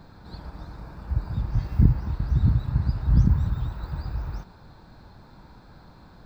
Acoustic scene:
park